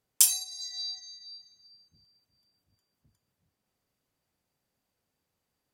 A metal Ping